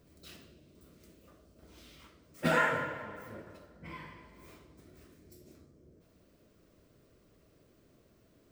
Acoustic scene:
elevator